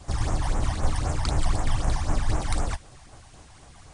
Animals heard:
Gray Catbird